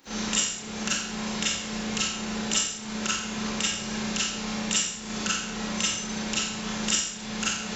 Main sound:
valve